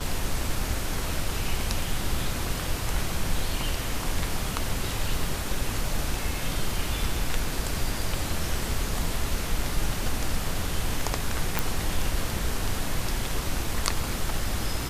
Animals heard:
Black-throated Green Warbler, Red-eyed Vireo, Wood Thrush